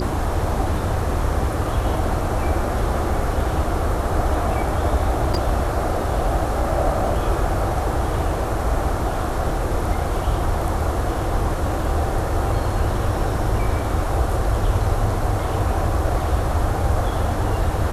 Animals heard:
unidentified bird